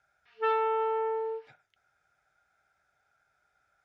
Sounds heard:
wind instrument and woodwind instrument, musical instrument, music